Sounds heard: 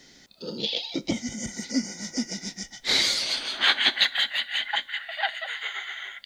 laughter, human voice